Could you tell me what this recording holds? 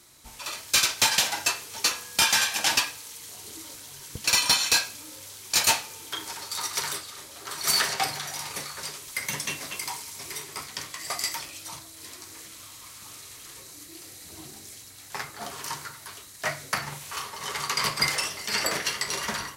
We will use this sounds to create a sound postcard.
barcelona, sonicsnaps, spain, doctor-puigvert, sonsdebarcelona